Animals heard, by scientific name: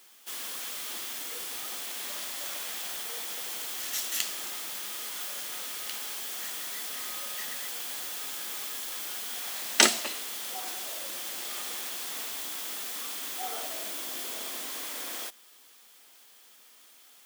Uromenus brevicollis